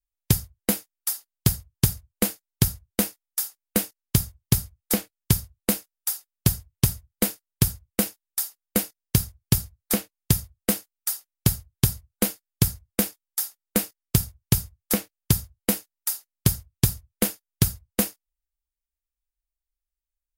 13-8 beat b extended
A drum pattern in 13/8 time. Decided to make an entire pack up.
full, drum, 13-08, 13, 13-8